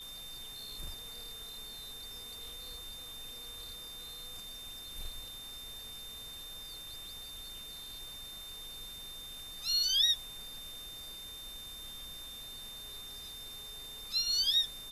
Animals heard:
Eurasian Skylark, Hawaii Amakihi